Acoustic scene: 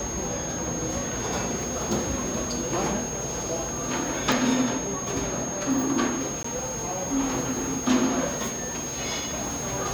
crowded indoor